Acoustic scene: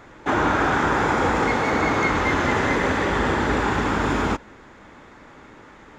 street